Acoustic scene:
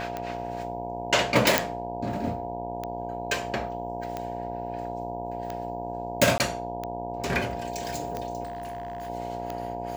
kitchen